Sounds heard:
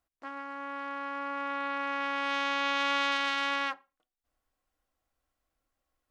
trumpet, brass instrument, musical instrument, music